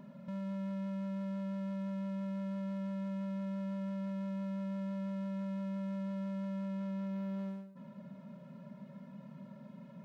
Fantasy G Low Long
Part of my sampled Casio VL-Tone VL-1 collectionfantasy preset in low G long hold. Classic electronica of the Human League 'Dare' era
casio, human, synth, vintage, vl-1